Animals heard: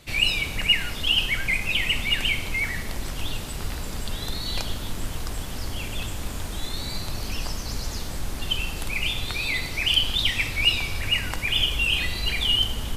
Chestnut-sided Warbler, Common Yellowthroat, Hermit Thrush, Red-eyed Vireo, Rose-breasted Grosbeak